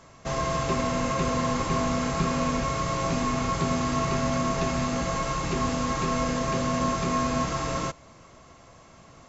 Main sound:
slide rail